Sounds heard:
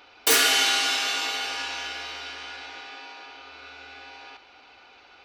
hi-hat, cymbal, percussion, musical instrument, music